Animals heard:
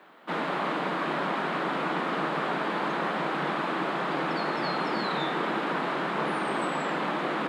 Cabanis's Ground-Sparrow